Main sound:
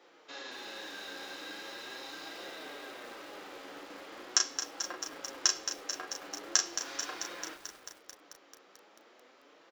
valve